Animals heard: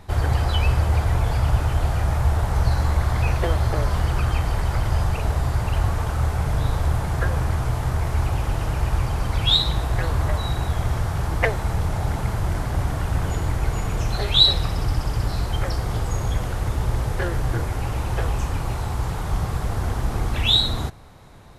American Robin, Eastern Towhee, Song Sparrow